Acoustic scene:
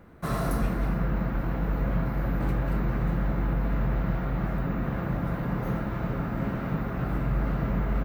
elevator